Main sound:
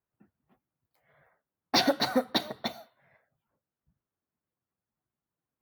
cough